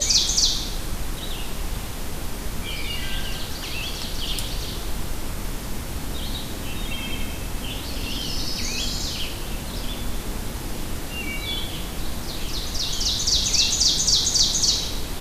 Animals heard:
Chestnut-sided Warbler, Ovenbird, Red-eyed Vireo, Scarlet Tanager, Wood Thrush